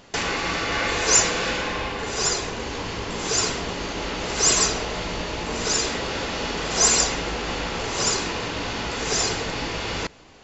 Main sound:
slide rail